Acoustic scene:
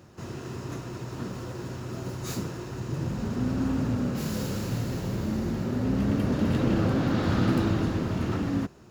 bus